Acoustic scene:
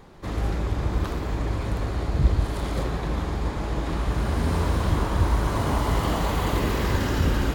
residential area